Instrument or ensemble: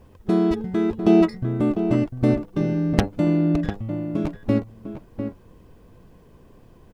acoustic guitar